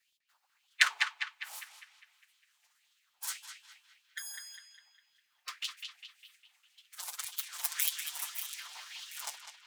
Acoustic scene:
kitchen